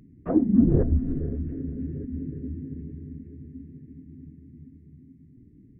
there is a long tune what i made it with absynth synthesiser and i cut it to detached sounds
ambience, deep, experimental, drone, digital, noise, space, atmosphere, ambient, synth, fx, horror, sample, electronic, sound-effect, reverb, dark